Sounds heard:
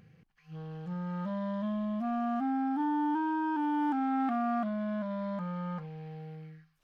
wind instrument and woodwind instrument, musical instrument, music